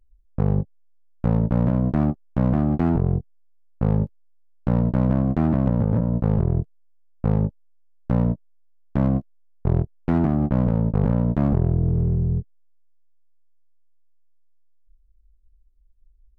Heavy guitar trash (140 bpm)
Arcade, E-guitar, Guitar, Heavy, Lmms, Lo-Fi, Pitch, Plucked, Rock, Strings, Synthesizer